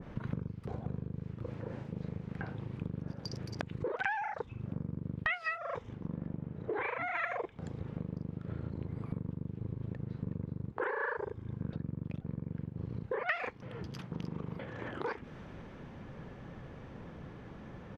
My cat Queen Felicia gives some gentle purring as well as a few happy chirps while sitting on someone's lap.
cat, cat-sounds, chirp, feline, kitty, meowing, purr